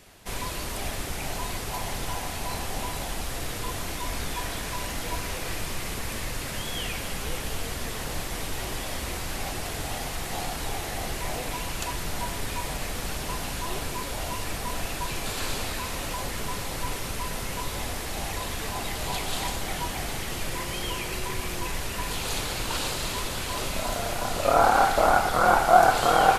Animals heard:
Hartlaub's Turaco, Waller's Starling, Yellow-rumped Tinkerbird